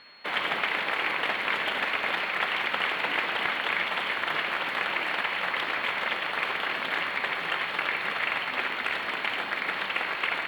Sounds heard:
applause, human group actions